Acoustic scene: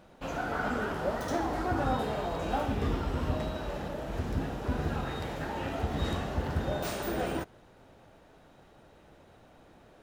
subway station